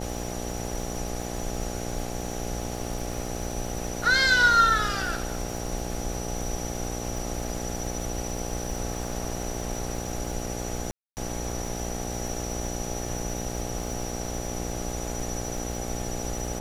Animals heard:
Hadada Ibis